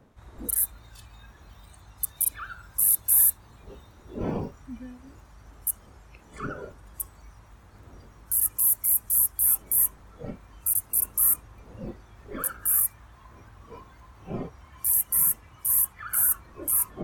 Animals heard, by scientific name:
Atrapsalta fuscata